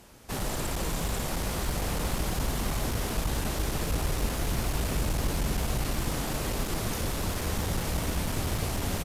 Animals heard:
Mountain Chickadee